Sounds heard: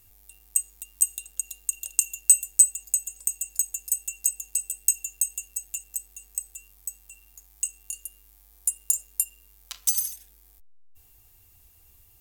alarm